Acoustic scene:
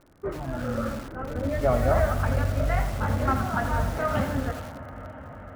park